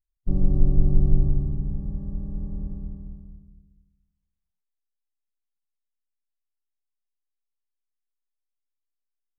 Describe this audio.
A soft organ sting.
atmosphere, chord, melodic, music, musical, organ, stab, stabs, sting, transition